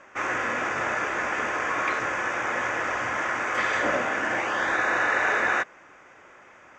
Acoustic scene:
subway